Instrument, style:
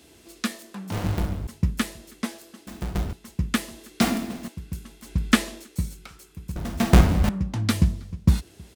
drum kit, rock